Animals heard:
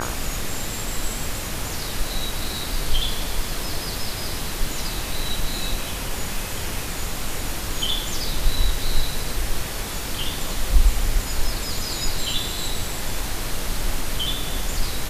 Golden-crowned Kinglet, Mountain Chickadee, Red-breasted Nuthatch, Western Tanager, Yellow-rumped Warbler